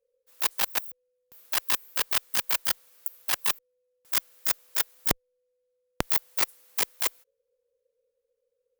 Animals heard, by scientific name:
Rhacocleis baccettii